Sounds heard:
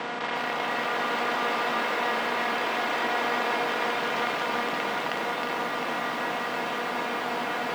water, splash and splatter, liquid